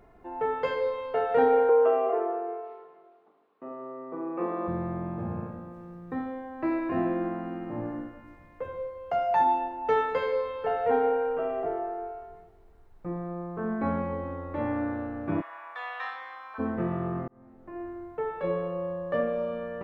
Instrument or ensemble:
solo piano